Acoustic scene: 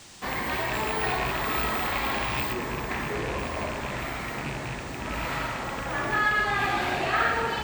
cafe